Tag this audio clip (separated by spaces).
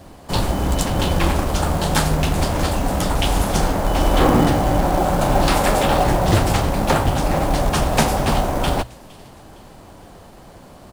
city din keyboard noise office roar rumble thunder work